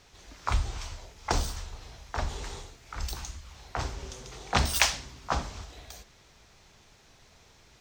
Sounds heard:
footsteps, keychain